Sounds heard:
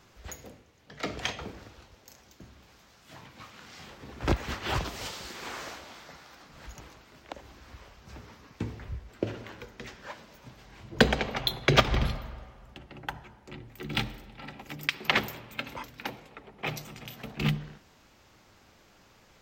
door open close, footsteps, keychain